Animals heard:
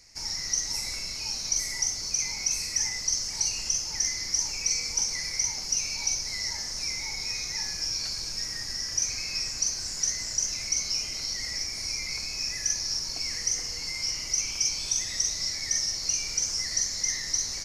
Black-tailed Trogon, Dusky-throated Antshrike, Gray-fronted Dove, Hauxwell's Thrush, Plumbeous Pigeon, unidentified bird